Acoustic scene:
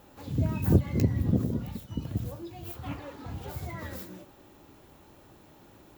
residential area